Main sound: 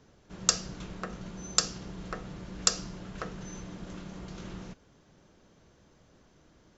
valve